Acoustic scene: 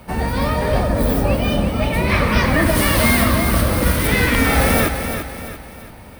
park